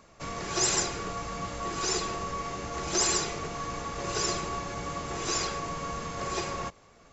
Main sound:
slide rail